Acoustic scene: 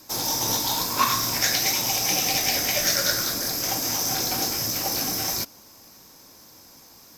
restroom